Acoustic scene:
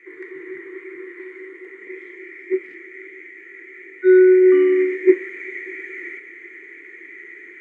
car